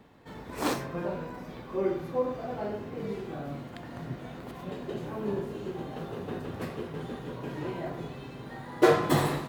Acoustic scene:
cafe